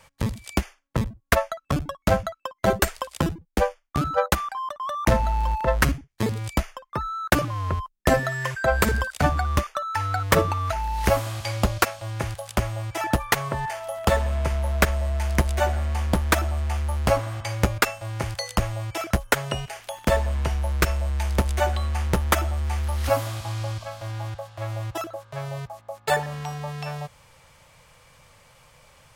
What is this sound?
Bit Forest Intro music
Intro theme music of for a concept track called bit forest